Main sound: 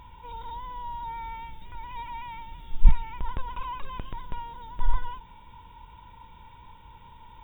mosquito